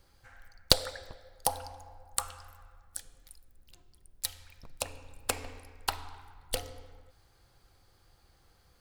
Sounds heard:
water, splash and splatter, liquid